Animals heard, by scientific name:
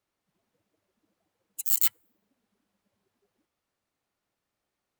Incertana incerta